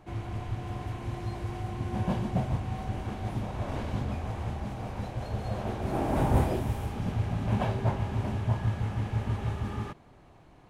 recorded inside a train in Italy with a korg H4n
field, recording, train